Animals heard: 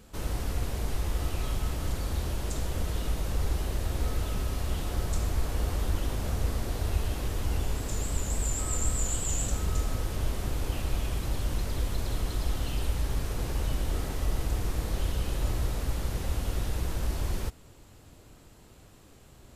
Black-and-white Warbler, Ovenbird, Red-eyed Vireo